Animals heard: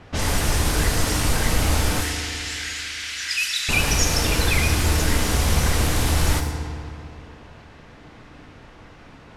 Buff-throated Saltator